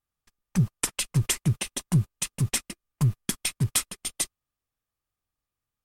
A lofi beatbox percussion loop at 98 BPM.